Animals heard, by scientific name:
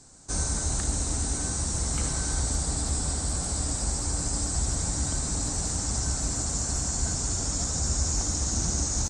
Platypleura kaempferi